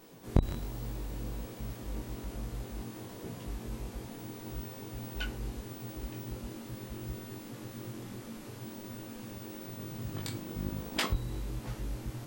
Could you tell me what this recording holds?
TV - Turned on and off
Television turned on and off
Turned, TV, off